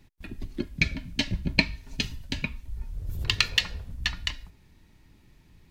handling furniture
Furniture being handled in apartment. Recorded with mixpre6 and Sennheiser mkh416p48.